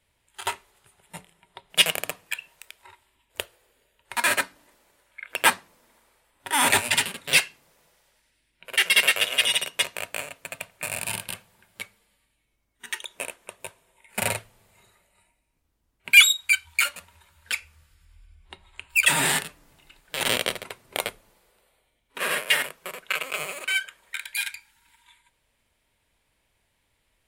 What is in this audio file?
plastic scraped on glass
A plastic/paper wrapping for tuna fish scraped against a glass plate. Some nice squeaking and creaking and some clicks. Some passages were cut out and some noise reduction done in Adobe Audition.
creaking, effect, experimental, glass, plastic, scraping, squeaking